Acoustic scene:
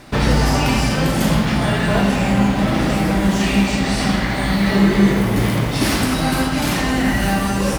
cafe